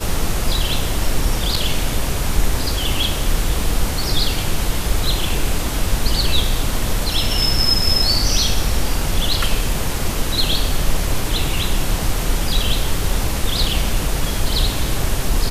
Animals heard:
Black-throated Green Warbler, Red-eyed Vireo